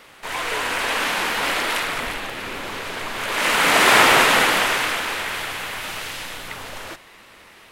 santorini waves 1
Recorded in Santorini, 10 m from the shore. You can hear some voices and some boat.
shore, santorini, boat